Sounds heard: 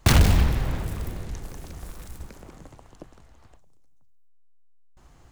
explosion